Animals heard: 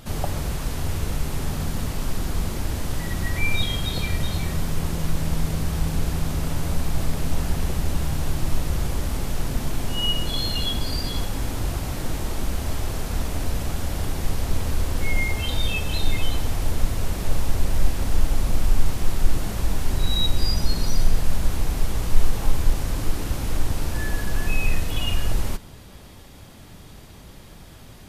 Hermit Thrush